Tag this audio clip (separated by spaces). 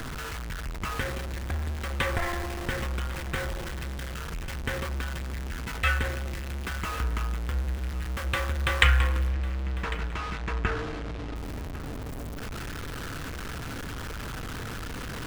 aluminium cans drum hit percussion